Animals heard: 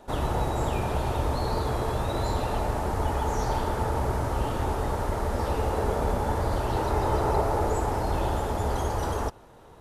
Baltimore Oriole, Eastern Wood-Pewee, Red-eyed Vireo, unidentified bird